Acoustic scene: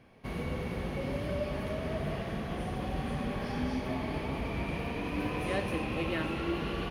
subway station